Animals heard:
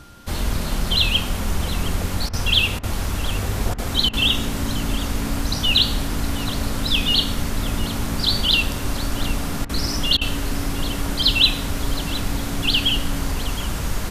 Black-and-white Warbler, Ovenbird, Red-eyed Vireo